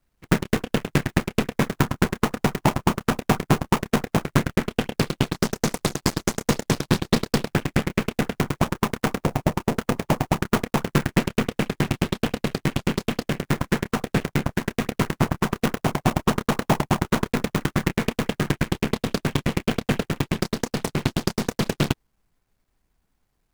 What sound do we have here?
wet slaps
Funny loop made with a korg triton.
squishy, synth